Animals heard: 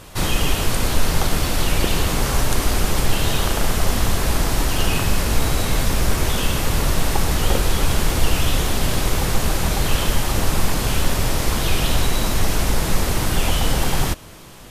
Black-throated Green Warbler, Red-eyed Vireo